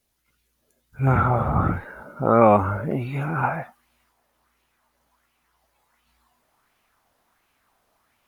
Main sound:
sigh